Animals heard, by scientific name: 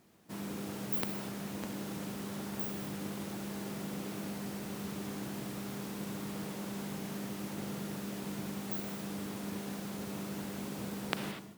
Poecilimon thessalicus